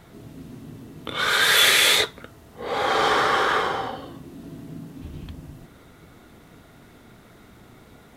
I'm mimicking the inhalation of a man inhales a cigar and then release the smoke.